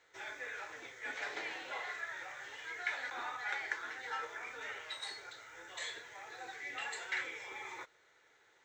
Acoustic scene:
crowded indoor